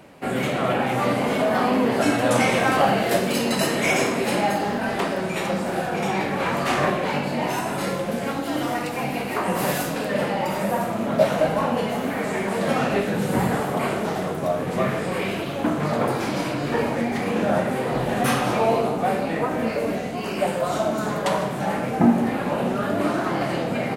130217 - AMB INT - Breakfast @ Peckham Lodge
Recording made on 17th feb 2013, with Zoom H4n X/y 120º integrated mics.
Hi-pass filtered @ 80Hz. No more processing
Ambience of people at breakfast time on peckham lodge
peckham, breakfast, crowd